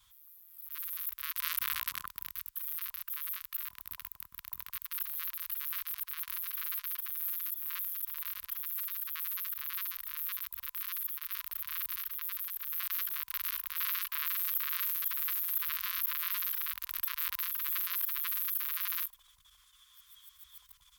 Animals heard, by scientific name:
Pycnogaster jugicola